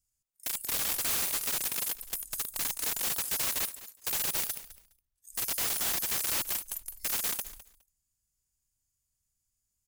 Keys rattling [Key rattle]
This is a very basic sound of rattling of a bunch of keys.
Please personal message your requests, I will do my best to help !
key, keys